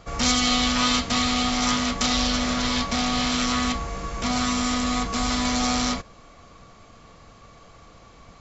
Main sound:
slide rail